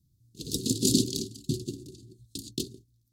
Scoop in Ice Bucket FF288
Scooping ice out of container full of ice, ice hitting metal
container, Scooping, ice